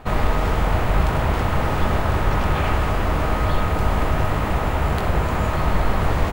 Noise at Novosibirsk center. Recorded in the city square in the center of Novosibirsk. Sound of car klaxon.
Recorded: 2013-11-20
XY-stereo.
Recorder: Tascam DR-40
ambiance, ambience, ambient, atmosphere, car-klaxon, city, field-recording, noise, people, rumble, soundscape, street, town